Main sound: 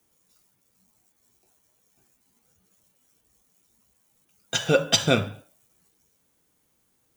cough